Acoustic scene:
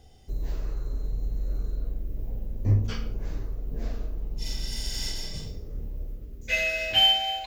elevator